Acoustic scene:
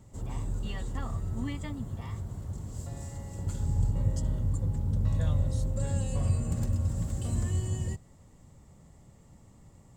car